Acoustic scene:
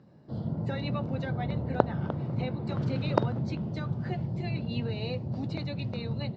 car